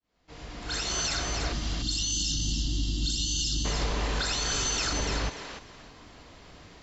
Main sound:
slide rail